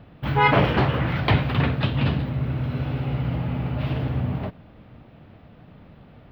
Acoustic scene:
bus